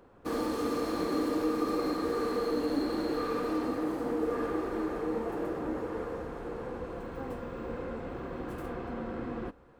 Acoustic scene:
subway